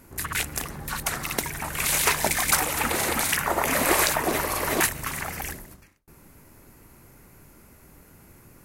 A guy walking on (very) wet ground
rotterdam-area, waterwalker